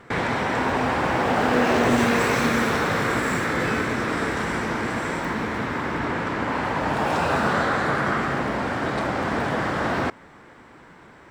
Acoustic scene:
street